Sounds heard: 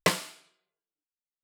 snare drum, drum, percussion, musical instrument, music